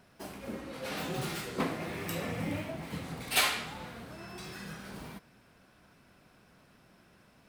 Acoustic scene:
crowded indoor